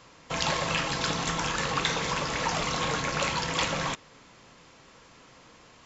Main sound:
pump